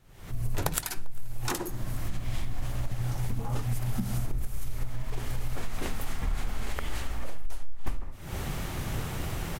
Its my turn to try and record the sound of opening a hotel door! Recorded at the Brushlake in Gainsvill, FL.
slam, humming, hotel, reader, swipe, card, hum, card-reader, door, open, close, motel